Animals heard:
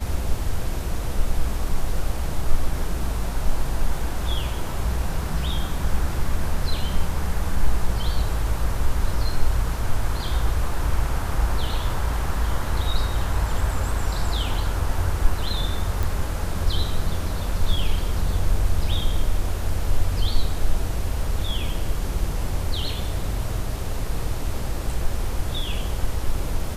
Black-and-white Warbler, Blue-headed Vireo, Ovenbird